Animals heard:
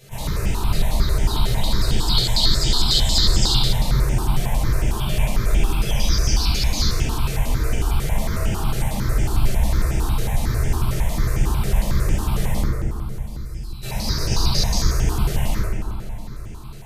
American Robin, Black-throated Blue Warbler, Chestnut-sided Warbler, Eastern Wood pewee, Ovenbird, Scarlet Tanager